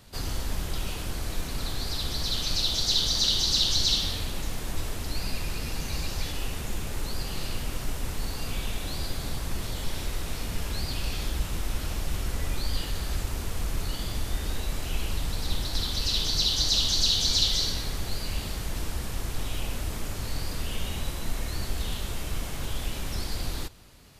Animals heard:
American Robin, Black-throated Green Warbler, Chestnut-sided Warbler, Eastern Phoebe, Eastern Wood pewee, Ovenbird, Red-eyed Vireo